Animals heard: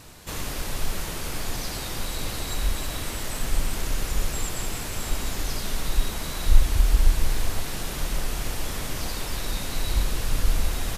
Golden-crowned Kinglet, Mountain Chickadee